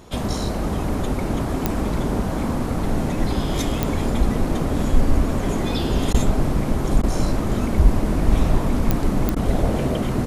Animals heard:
Common Grackle, Red-winged Blackbird